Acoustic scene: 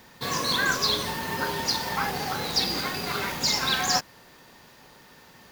park